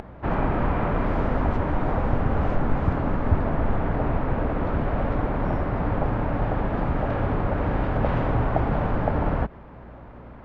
45 Charles ST AMB Traffic
ambience, car, pass, sidewalk, toronto, traffic